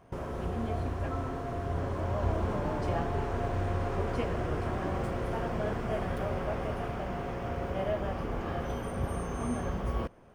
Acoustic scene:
subway